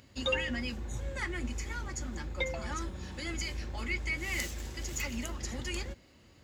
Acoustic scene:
car